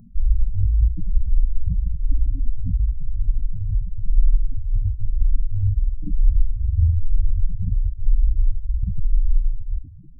room tone small noisy distant traffic through partially open window resonate in plaster box room Kampala, Uganda, Africa 2016
Uganda, room, traffic, small, noisy, distant, Africa, tone